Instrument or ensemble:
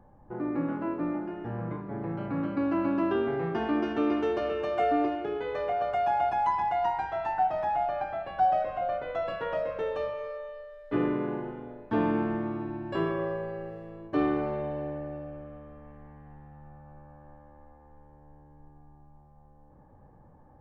solo piano